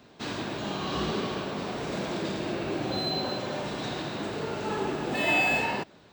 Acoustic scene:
subway station